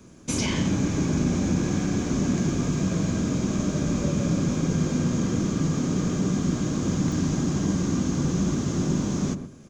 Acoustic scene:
subway